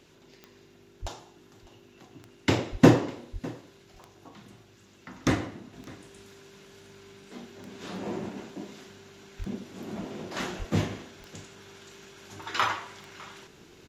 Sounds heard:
cutlery dishes, wardrobe drawer open close